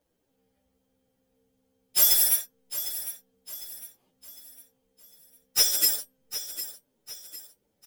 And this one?
spoon drop2
A teaspoon drops onto a plate. Several takes.
plate, foley, spoon, hit